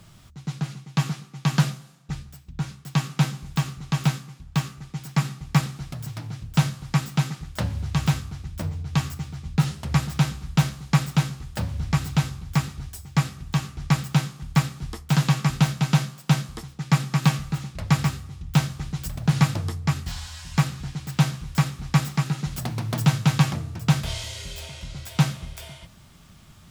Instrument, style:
drum kit, latin